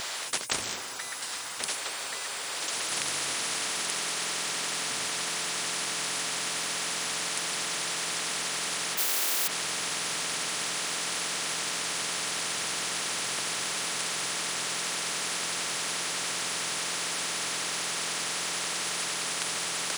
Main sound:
car